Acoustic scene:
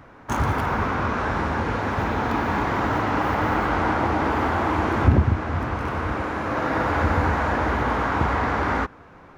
street